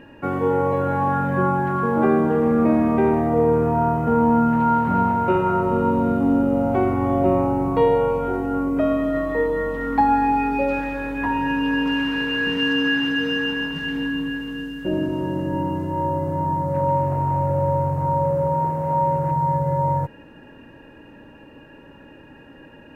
Chonology of love
This melody came up to my mind when I was exploring different Pad sounds over piano.
atmosphere, piano, drama, hope, pad, movie, love, music, sad, cinematic, theme, emotional, dramatic, film, romantic